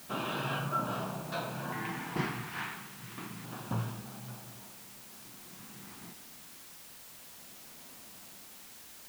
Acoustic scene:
elevator